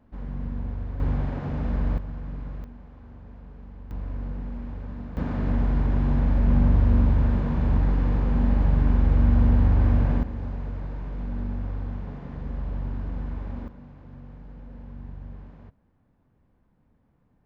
Metal Fan
Microwave with FX Chain
wind, soundscape, Metal, field-recording